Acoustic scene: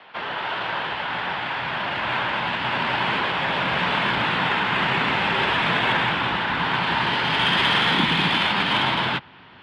street